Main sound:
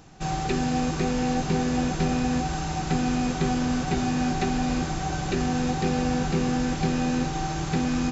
slide rail